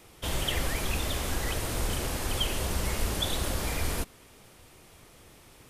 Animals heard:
Black-headed Grosbeak